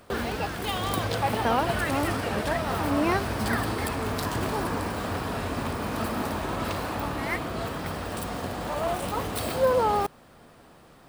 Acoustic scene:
residential area